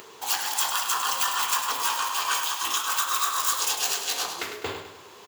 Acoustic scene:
restroom